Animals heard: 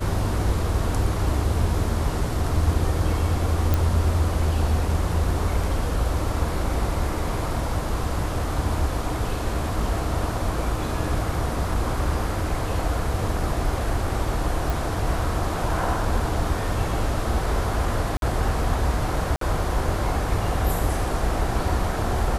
Wood Thrush